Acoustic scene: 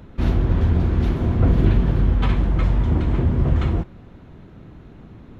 bus